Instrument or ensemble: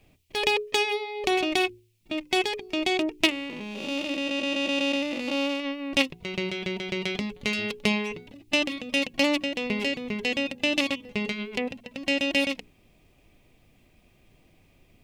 acoustic guitar